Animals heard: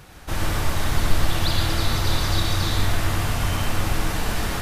Ovenbird